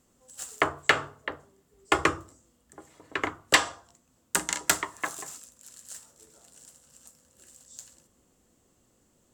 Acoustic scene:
kitchen